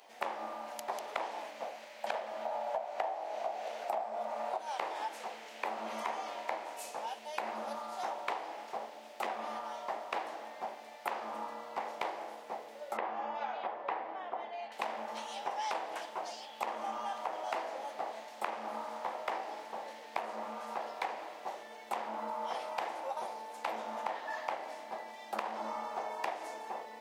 Drums and gon in a buddhist monastery
Percussion "Loop" with drum and gong in a buddhist monastery in Lao. Some people talk in the background
gong, beat, loop, rhythm, religion, monastery, drum